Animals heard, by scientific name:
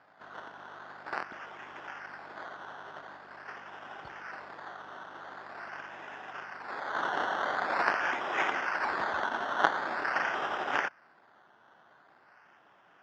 Poecilimon veluchianus